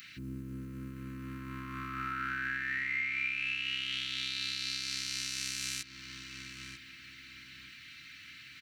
ANALOG DRONE 1
A drone sound i created using a DSI Mopho, recorded in Logic. I didn't use any fx.
It's a filter sweep with some resonance and LFO 1 is modulating PAN position.
ambient, analog, drone, DSI, electronic, filter-sweep, LFO, mopho, subtractive, synth